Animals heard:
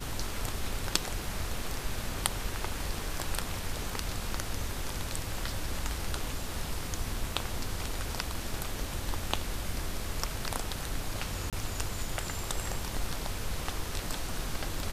Golden-crowned Kinglet